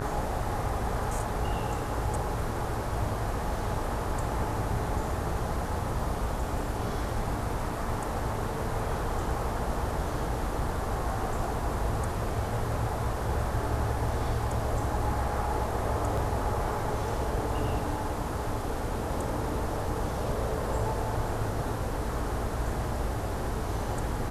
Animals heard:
unidentified bird